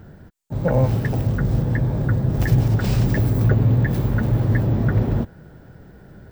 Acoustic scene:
car